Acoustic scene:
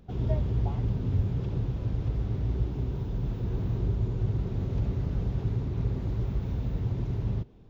car